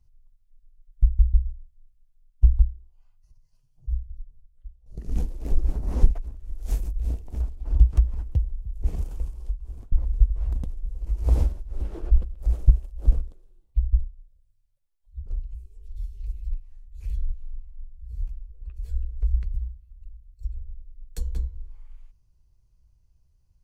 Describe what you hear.
Microphone foley - bumps, thumbs, touching cables, unplugging XLR, windscreen
Foley sounds. Neumann TLM 103 microphone being adjusted, its cables bumped, tapping on the windscreen, removing the windscreen, tapping on the microphone, tapping on the pop filter, putting windscreen on, turning microphone, the XLR cable being unplugged and then plugged back in.
Good sounds for stand up comedy, concert scenes, karaoke, general microphone maintenance.